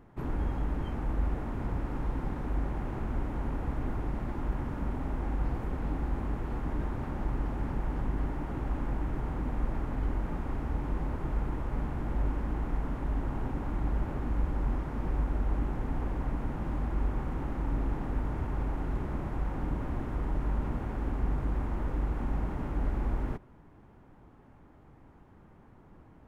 AUH Inflight ambience HPOFF
Etihad Airways - BOEING 777-300ER Business Class Cabin - In-flight ambience 2 minutes duration during a quiet time.
Stereo recording. Edirol R09HR with Sound Professionals Binaural mics positioned on blanket over lap.